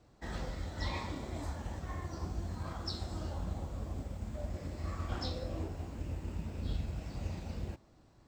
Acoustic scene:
residential area